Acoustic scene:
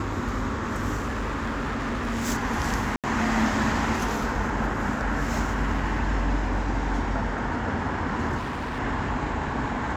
street